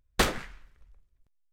Gun Sound 4
action, effect, gun, horror, sound, sound-effect